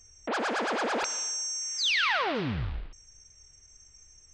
Laser02rev
Retro laser sound. Made on an Alesis Micron.
synthesizer, alesis, micron, laser, sci-fi, zap